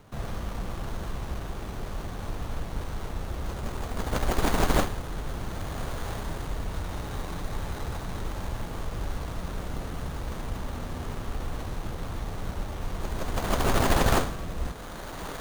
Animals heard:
Black-throated Green Warbler, Ovenbird, Pileated Woodpecker, Red-eyed Vireo